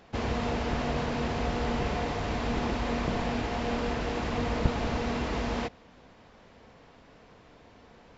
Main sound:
fan